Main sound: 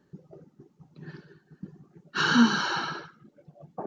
sigh